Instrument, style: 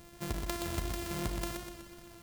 drum kit, jazz